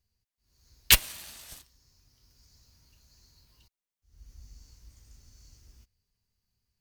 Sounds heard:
fire